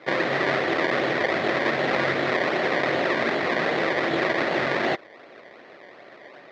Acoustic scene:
elevator